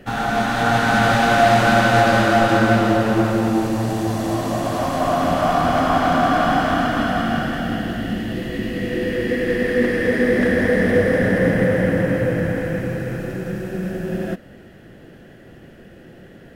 Ghost Voices
Ghost, Strange